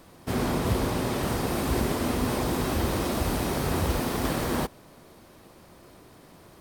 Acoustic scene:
subway station